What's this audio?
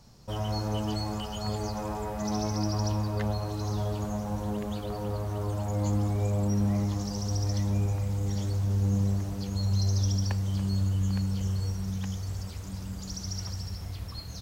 20060425.planes.birds01
airplane passing and birds in BG. Sennheiser ME62 > iRiver H120 / avioneta y pajarillos
airplane, birds, field-recording, nature, spring, tits